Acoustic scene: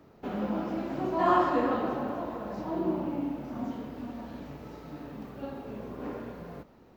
crowded indoor